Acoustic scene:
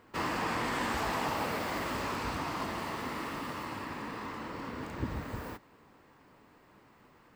street